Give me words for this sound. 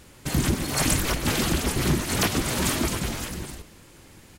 Screeches made with the Waldorf Micro Q's Random LFOs and Filter FM, Smoothed out with UAD's Fairchild/Neve plug-ins, warped in Ableton, run through a Helios69 Emulation and LN1176.